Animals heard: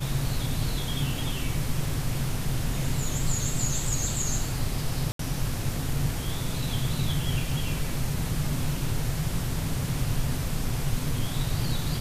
Black-and-white Warbler, Ovenbird, Veery